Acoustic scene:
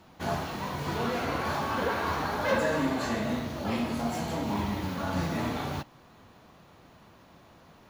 crowded indoor